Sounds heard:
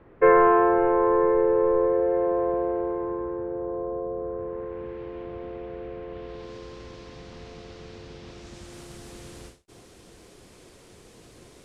piano, keyboard (musical), musical instrument, music